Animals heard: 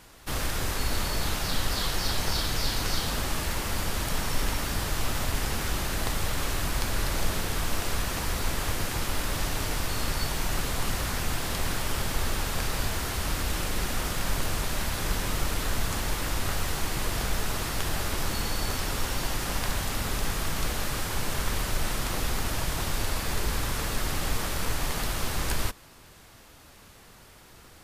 Black-throated Green Warbler, Ovenbird